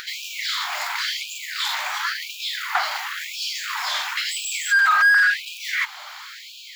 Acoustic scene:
park